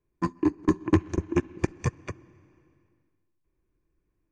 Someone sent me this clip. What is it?
A deep and menacing evil male laugh.